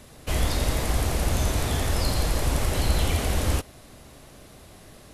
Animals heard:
Gray Catbird